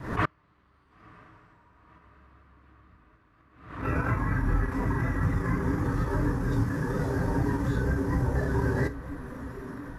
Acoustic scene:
street